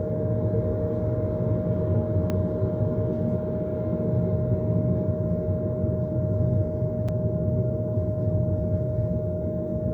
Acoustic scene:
car